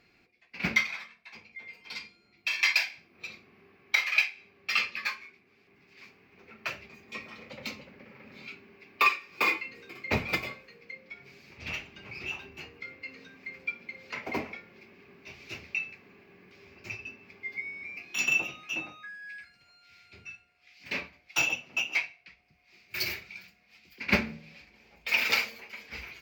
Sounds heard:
cutlery dishes, microwave, phone ringing